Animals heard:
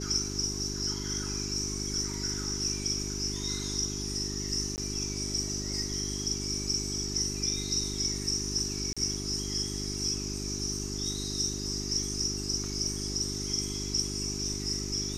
Hauxwell's Thrush, Piratic Flycatcher, Thrush-like Wren